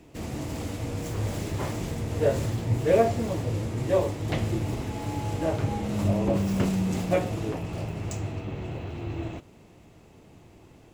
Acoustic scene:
subway station